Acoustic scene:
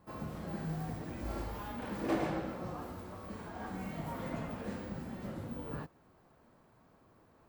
cafe